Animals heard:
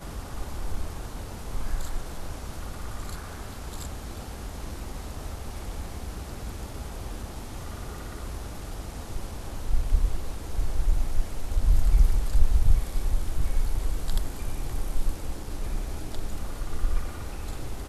Red-bellied Woodpecker, unidentified bird